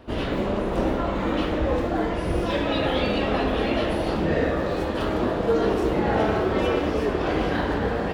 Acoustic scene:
crowded indoor